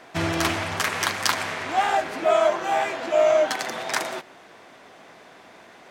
This was recorded at the Rangers Ballpark in Arlington on the ZOOM H2. Crowd chanting, "Let's Go Rangers!" to the organ. Some booing.